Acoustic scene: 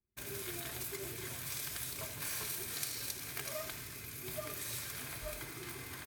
kitchen